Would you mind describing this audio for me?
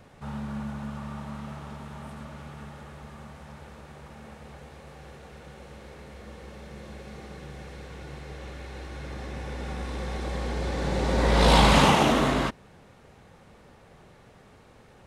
On a country road (from Piana degli Albanesi to Pioppo)
date: 2010, 07th Aug.
time: 07:00 PM
place: SS624 (a country road that links Piana degli Albanesi to Pioppo) near Piana degli Albanesi
description: This sound was recorded just outside Piana Degli Albanesi, in the road that links the country to Pioppo. Stopping the machine I recorded natural sounds of the road (wind, trees and birds) abruptly interrupted by the passage of the machines. This recording has been used in the second part of my work 'Scape # 003', presented as a thesis of the course of Music and New Technologies.